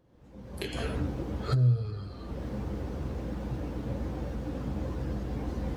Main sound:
sigh